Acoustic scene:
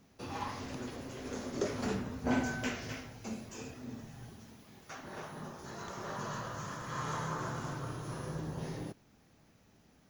elevator